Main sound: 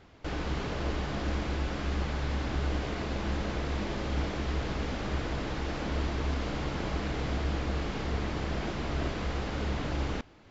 fan